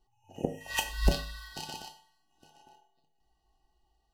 Noise reduction-like timbre with an initial attack and two sets of processed echoes. Reversed version of "Response and Call 1"